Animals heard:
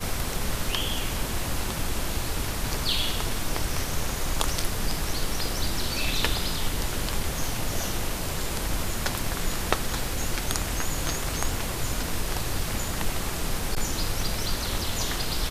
Black-and-white Warbler, Blue-headed Vireo, Northern Parula, Northern Waterthrush